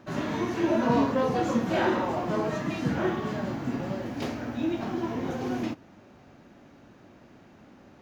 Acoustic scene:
crowded indoor